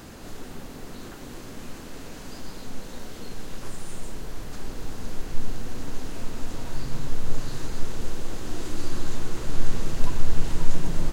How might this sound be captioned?
StCroix wind
A windy afternoon in St Croix. Birds singing, wind blowing through house.
room-tone, caribbean, ambience, wind, birds, air, moan, atmosphere, stcroix, creak